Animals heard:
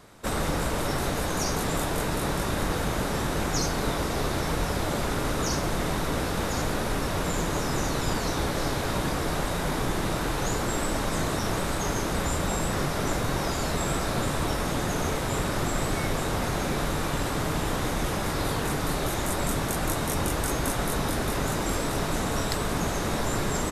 Steely-vented Hummingbird, unidentified bird